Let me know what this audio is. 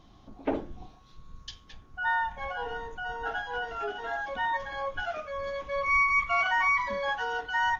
field recording from automaton theater, clock